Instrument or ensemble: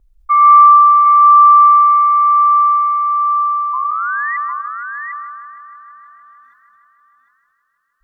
hand chimes